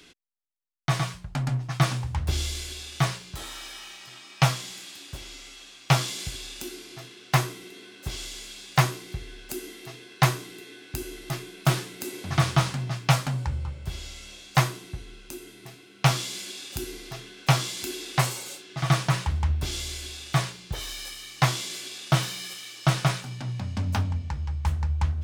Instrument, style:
drum kit, pop